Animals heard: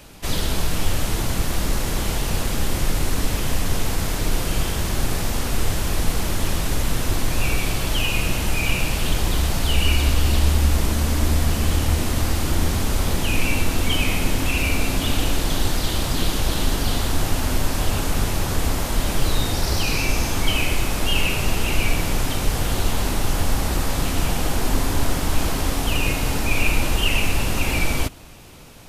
American Robin, Black-throated Blue Warbler, Ovenbird